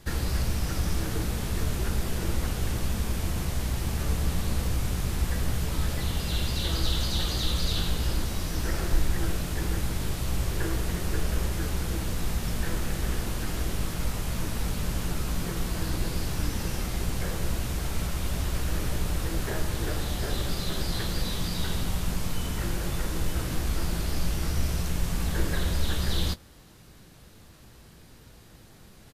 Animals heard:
Hermit Thrush, Northern Parula, Ovenbird, Red-winged Blackbird